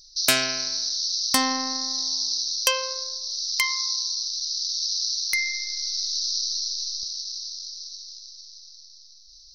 PELLERIN Antoine 2017 2018 guitar
The goal of this sound was to create an outdoor atmosphere with someone trying an instrument with sounds that was generate from audacity. To recall the wind or insects I choose risset drums with a frequency of 2000 Hz, a width of noise band of 1000 Hz and a center frequency of 5000 Hz with a loop and a fade in / fade out. For the instrument I generate pluck with MIDI pitch at 48, 60, 72, 84, and 96 which are the MIDI values for C notes.
Typologie de Schaeffer :
Note de guitare : N’
Risset Drum : X
Analyse morphologique :
Il s’agit d’un groupe de son cannelés car il y a à la fois des sons toniques et des sons complexes. Pas de vibrato présent. L’attaque du son est violente, la fin est plus douce.
guitar, outdoor, wind